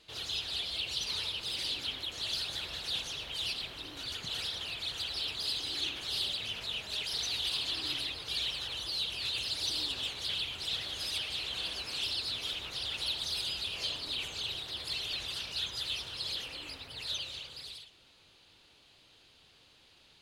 sparrows spring street
birds, city, Russia, sparrows, street, town